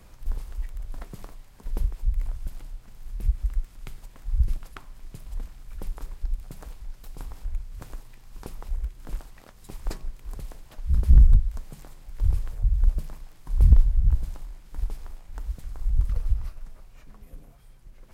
Two people walking in a hallway (no heels). Recorded with Olympus LS-100 hanging on our side near the floor. Might have some contact sound but overall not major interference.
footstep, walk, footsteps, walking, hallway